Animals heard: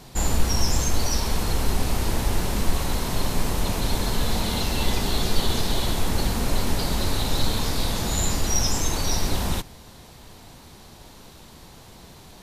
Brown Creeper, Ovenbird, Red Crossbill